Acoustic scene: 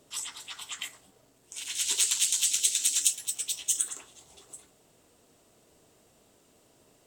restroom